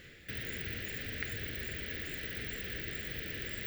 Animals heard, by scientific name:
Conocephalus fuscus